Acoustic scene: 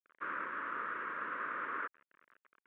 street